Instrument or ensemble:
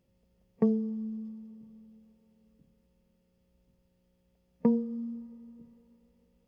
electric guitar